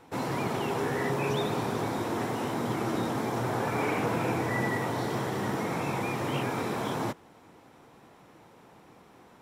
Spring Evening Ambience
Recording of local surroundings on a Zoom H4n